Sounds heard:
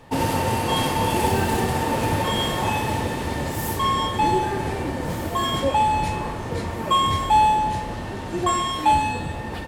subway and metro and underground, vehicle, rail transport